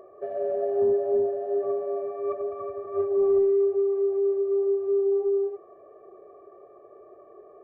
A samurai at your jugular! Weird sound effects I made that you can have, too.